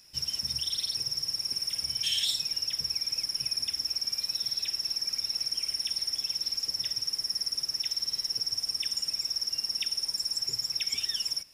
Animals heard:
Gray Wren-Warbler, Meyer's Parrot, Rattling Cisticola, Red-cheeked Cordonbleu